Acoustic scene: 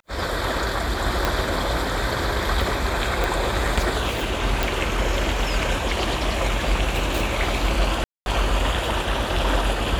park